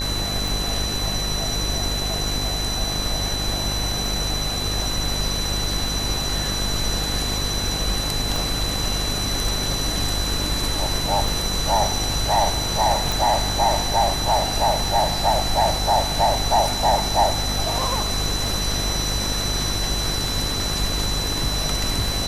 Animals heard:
Hartlaub's Turaco